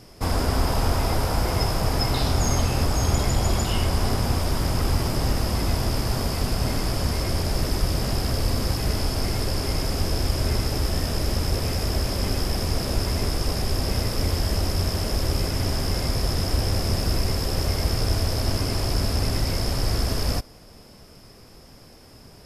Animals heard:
Song Sparrow